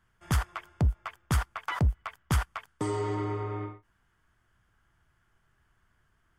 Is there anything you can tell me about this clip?
Loop Fighting Evil Mummies 04
A music loop to be used in fast paced games with tons of action for creating an adrenaline rush and somewhat adaptive musical experience.
battle, game, gamedev, gamedeveloping, games, gaming, indiedev, indiegamedev, loop, music, music-loop, victory, videogame, Video-Game, videogames, war